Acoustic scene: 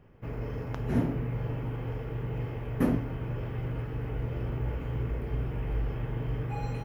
elevator